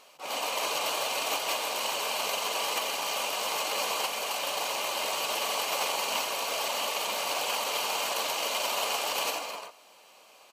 Sound of shuffle machine to shuffle cards, used for poker sessions. Please note, that it's empty in this recording, no cards loaded.
cards, motor, poker, shuffle